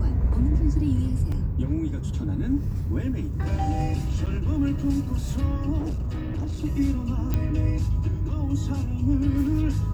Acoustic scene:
car